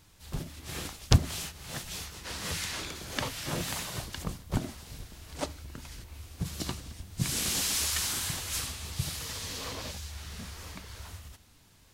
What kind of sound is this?
Indoor Towel Dry Wooden Table
Soft hand towel rubbing dry a wooden table.
sound, kitchen, table, dry, effect, sfx, indoor, sounddesign, towel, foley, wood